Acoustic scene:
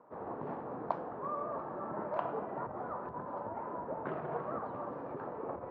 residential area